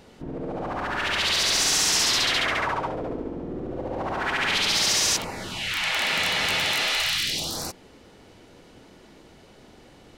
Square sound (400 hertzes) deformed by wahwah, phaser, flat in, flat out, giving a futuristic aspect
future, sound, square